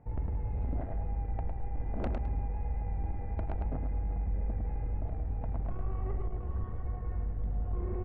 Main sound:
mosquito